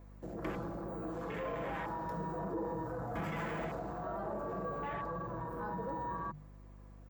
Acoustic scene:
cafe